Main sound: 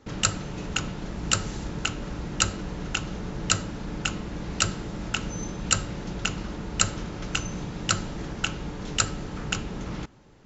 valve